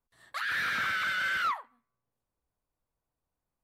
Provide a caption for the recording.
Scream RM
agony, anger, fear, girl, horror, pain, painfull, scream, screaming, shouting, woman, women, yelling